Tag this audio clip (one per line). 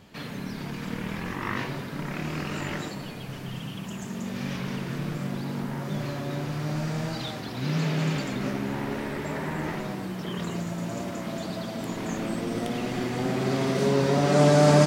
nature
offroad